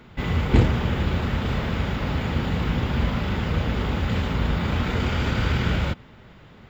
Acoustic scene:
street